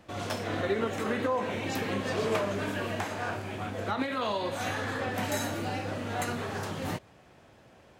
20091217.22.breakfast.bar
typical noisy bar ambiance at breakfast time, voices speaking in Spanish. noise of store blinds being raised manually. Recorded in Seville (Plaza de la Encarnacion) during the filming of the documentary 'El caracol y el laberinto' (The Snail and the labyrinth), directed by Wilson Osorio for Minimal Films. Olympus LS10 recorder internal mics
bar, voice